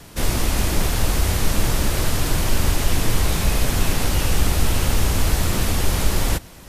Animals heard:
Scarlet Tanager